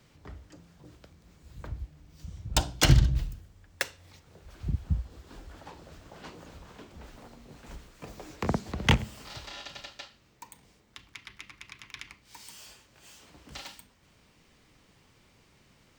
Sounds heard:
door open close, footsteps, keyboard typing, light switch